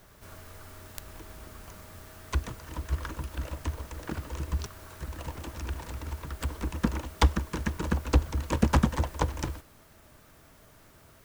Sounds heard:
typing, domestic sounds and home sounds